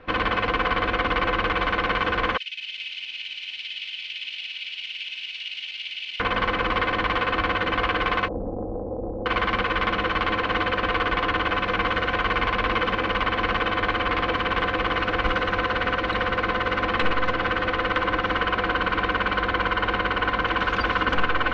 insert of a super 8 tape into a eumig 610 projector. Start and complete run until the end of the tape.
8, 610d, spinning, projector, tape, eumig, super, reel